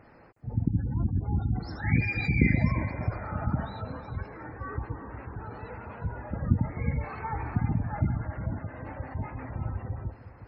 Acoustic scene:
park